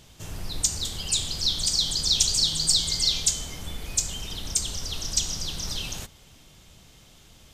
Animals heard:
Eastern Chipmunk, Hermit Thrush, Ovenbird, Red-eyed Vireo